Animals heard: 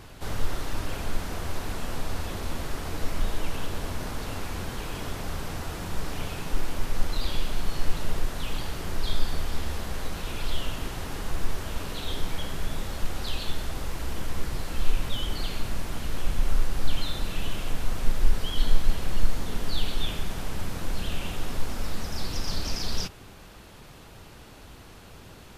Blue-headed Vireo, Ovenbird, Red-eyed Vireo